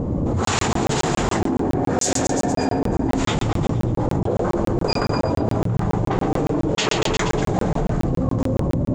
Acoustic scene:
elevator